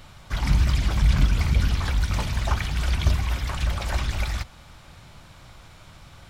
Water in drain pipe with thunder Mono
A mono recording of rain water running in drain pipe with thunder in background.
Recorded using Zoom H5 and R0de NTG-3 Mic
pipe, thunder, drain, water, mono, storm